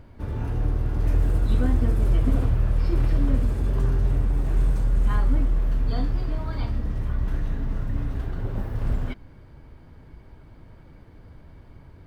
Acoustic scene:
bus